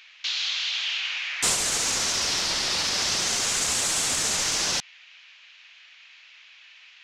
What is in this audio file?
PAILLERY Celtill 2013 2014 son4
Sound creaded with Audacity from noises to ended to a firehose flow sound.
Two differents speed of flow has been fixed in this sound, first a less powerful flow and then a stronger one.
Applied effects :
- First part : fade out, changing speed (about 200%), changing pitch (about 20%), equalization (amplification down before 1kHz et after 10kHz),
- Second part : short opening amplification (3dB) changing speed (45%), changing pitch (-40%), wahwah (LFO frequency :0.4Hz, Deepness : 27%, Offset frequency : 74%, Resonance : 2.5)
Typologie : continu complexe
Morphologie :
Masse : son complexe
Timbre : acide, brutal
Grain : rugueux
Allure : le son ne comporte pas de vibrato
Dynamique : attaque violente et abrupte
Profil mélodique : variation serpentine
Profil de masse : calibre